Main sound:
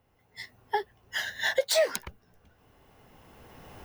sneeze